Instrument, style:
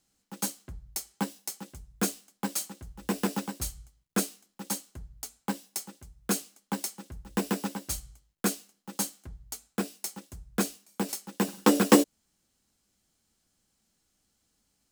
drum kit, funk